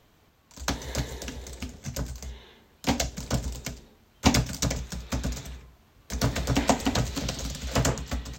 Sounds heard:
keyboard typing